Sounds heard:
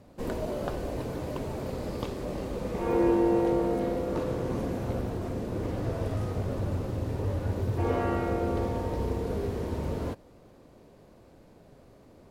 church bell, bell